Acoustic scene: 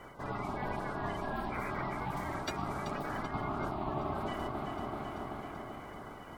crowded indoor